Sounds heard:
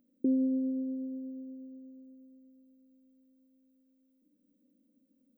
piano, keyboard (musical), musical instrument, music